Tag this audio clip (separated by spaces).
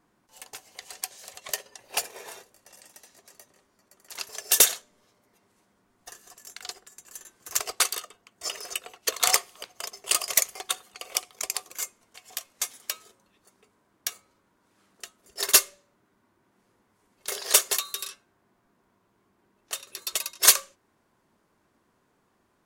petroleum lantern petroleum-lamp night lighting retro lamp oil light